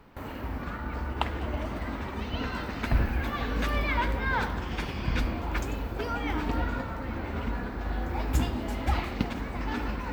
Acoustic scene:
park